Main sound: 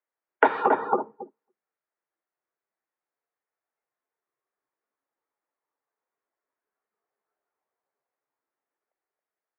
cough